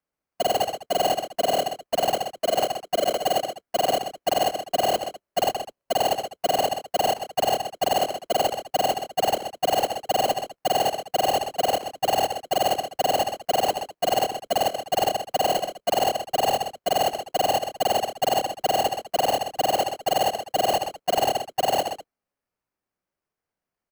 Very clean sound of cricket "singing"/"chirping" without ambience, recorded very close with Samsung S7 Edge
insects, samsung, evening, ambience, crickets, bug, insect, field-recording, cricket, night, chirp, nature, summer, eve, bugs